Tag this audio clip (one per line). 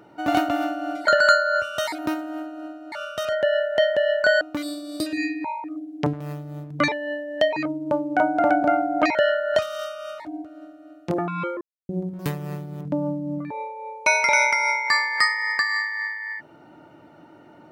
Keyboard
FM-synthesizer